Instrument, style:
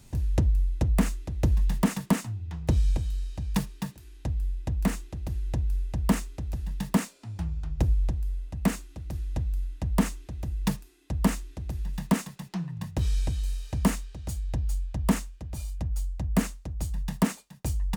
drum kit, rock